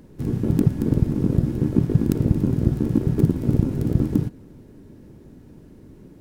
helicopter blade
A helicopter spinning its blade. This is actually just a small rope being spun modified to be deeper and louder.
helicopter, spin, whir